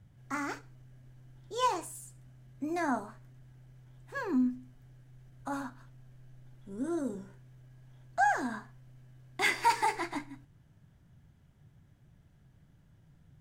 RPG sounds - a cute girl that may be part of your party.